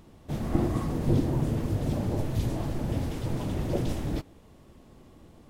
Strong thunder clap recorded in Pretoria South Africa. Recording done on Zoom H1 handy recorder.